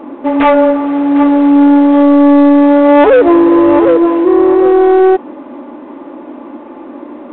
Flute created with Simple Flute from Fluffy Audio a free player for KONTAKT (NI)
flute, kontakt, sample, sound